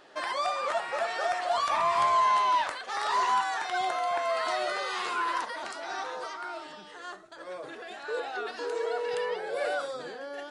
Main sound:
laughter